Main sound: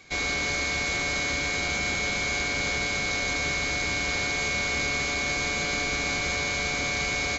pump